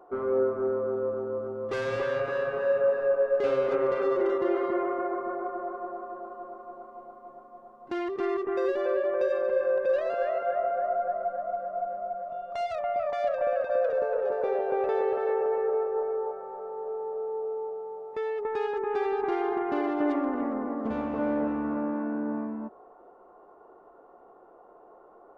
Slow and atmospheric electric guitar solo with delay and draw. It is long enough :).
psychedelic, improvised, instrumental, music, experimental, melodical, guitar, acoustic